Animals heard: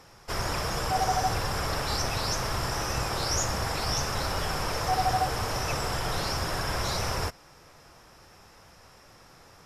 Tropical Boubou